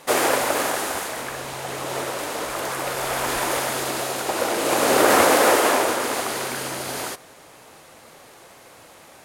Ocean Lake Sea Shore Waves
This is a field recording at a Sea Shore. You will hear the waves breaking and occasionally some sea gulls.